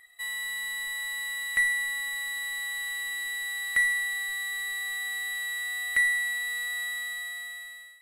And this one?
High-frequency sine wave with glassy blips. Made on an Alesis Micron.